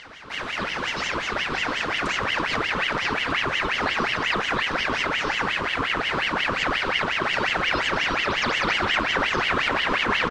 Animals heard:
Eurasian Skylark, Hawaii Amakihi